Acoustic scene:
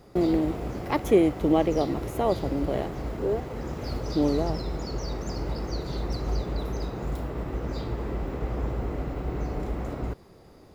park